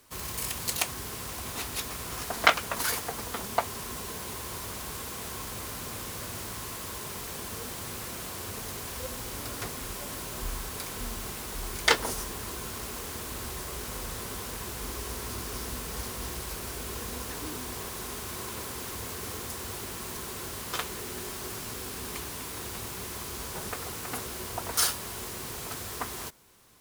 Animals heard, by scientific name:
Roeseliana roeselii